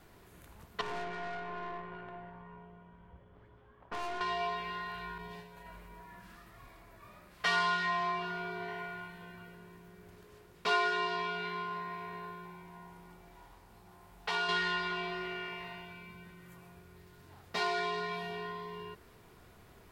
2015 Vanzone ChurchBells 2 and short garden ambience dogs barking
in the italian mountains
bells, church, field-recording, italy